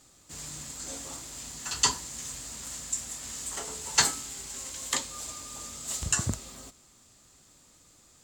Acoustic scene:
kitchen